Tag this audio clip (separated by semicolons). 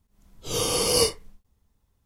air; breath; noise; shock; shocked; suspense; tension; wind